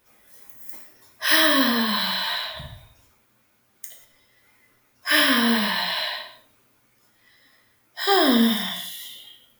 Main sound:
sigh